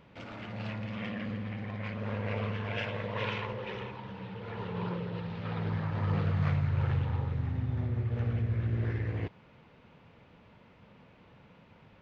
One of the most iconic sounds of all time that people enjoy. The sound of a powerful Merlin's and Griffon engines by Rolls-Royce, great sound to mix into films
soundscape, mix some bombs and guns blasting The aircraft come in for a day show off at Anglesey... have fun. Would be nice to hear what you come up with.